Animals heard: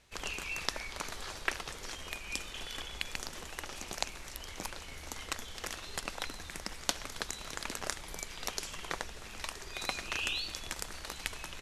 Iiwi, Omao, Red-billed Leiothrix